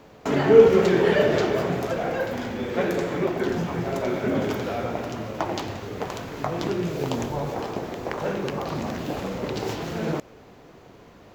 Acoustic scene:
crowded indoor